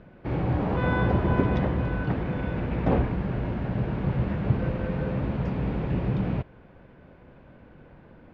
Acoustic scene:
subway station